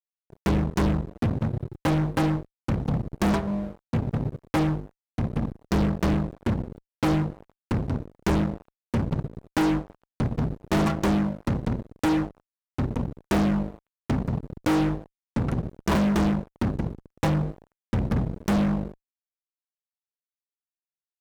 Extreme frequency for testing your ears and tweeters
ear, tones, high, test